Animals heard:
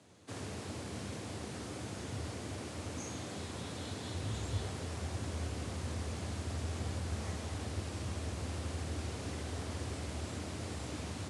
Black-capped Chickadee